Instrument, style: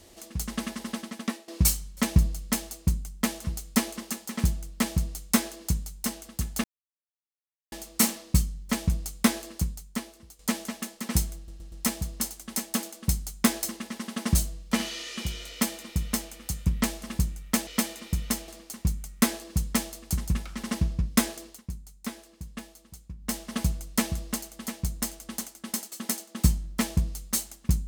drum kit, dance